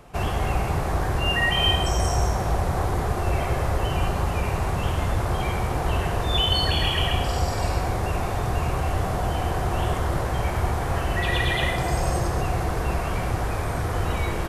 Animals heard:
American Robin, Wood Thrush